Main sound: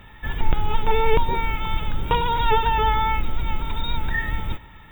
mosquito